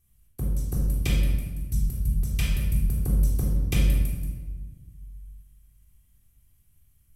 Don Gorgon (Drums)
Don Gorgon F 90.00bpm (Drums)
Rasta, Reggae, Roots